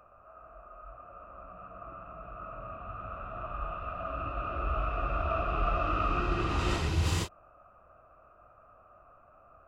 Dramatic Build up
This interlude is perfect for capturing those cinematic moments with one sound.
build-up, dramatic, interlude, intro, outro